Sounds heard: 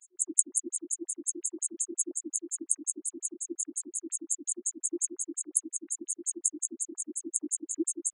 water tap and faucet, domestic sounds and home sounds